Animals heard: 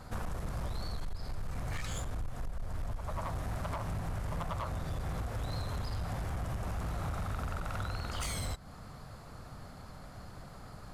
Common Grackle, Eastern Phoebe